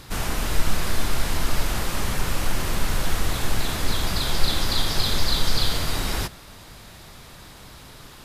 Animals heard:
Ovenbird, Winter Wren